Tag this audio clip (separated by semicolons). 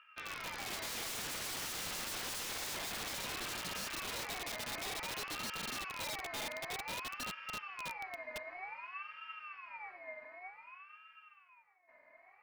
drone; deep-space; long-reverb-tail; ambient